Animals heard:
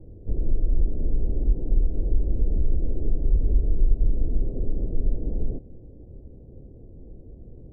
Golden-crowned Kinglet